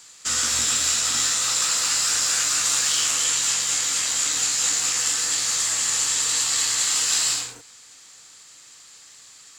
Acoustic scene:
restroom